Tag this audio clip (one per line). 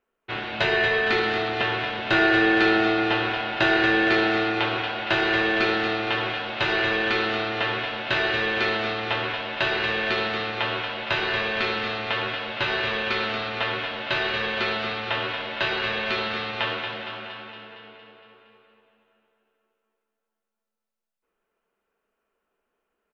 ambience
deep
drone
space
soundscape
impact
atmosphere
alien
sounds
future
ambient